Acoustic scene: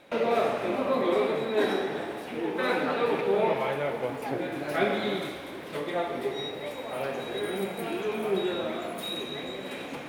subway station